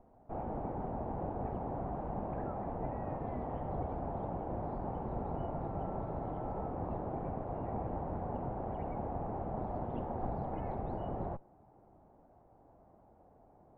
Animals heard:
White-bellied Go-away-bird